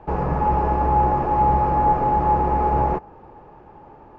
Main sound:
fan